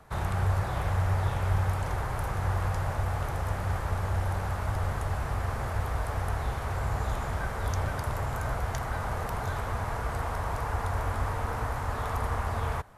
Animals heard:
American Crow, Northern Cardinal